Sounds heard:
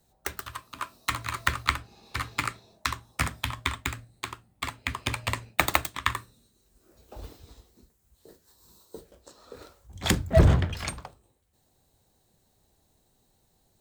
door open close, footsteps, keyboard typing